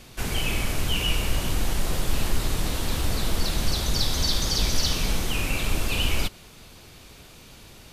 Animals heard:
American Robin, Ovenbird